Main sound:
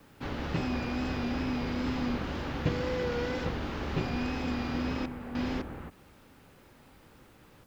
slide rail